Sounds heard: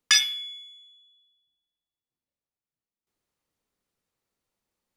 tools